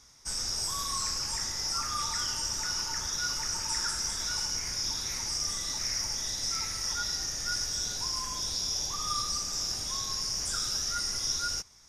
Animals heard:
Black-faced Antthrush, Gray Antbird, Hauxwell's Thrush, Screaming Piha, Thrush-like Wren, White-throated Toucan